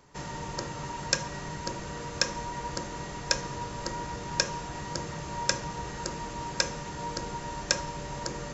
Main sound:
valve